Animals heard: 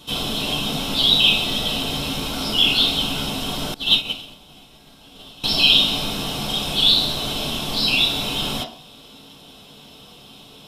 American Crow, Red-eyed Vireo